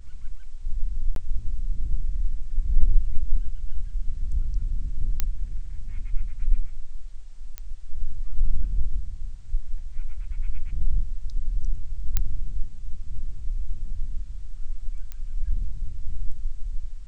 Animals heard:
Band-rumped Storm-Petrel